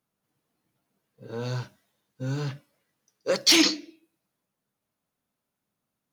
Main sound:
sneeze